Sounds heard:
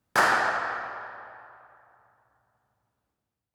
clapping, hands